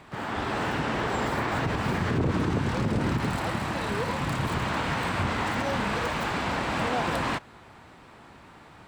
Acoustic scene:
street